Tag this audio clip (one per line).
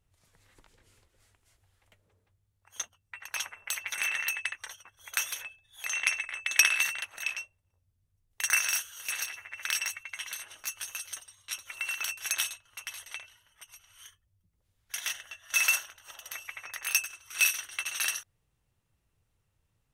porcelain
plates
crockery
rattle
rattling
cups